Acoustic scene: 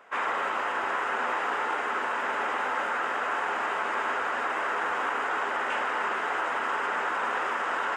elevator